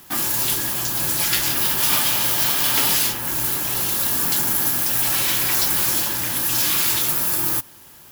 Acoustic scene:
restroom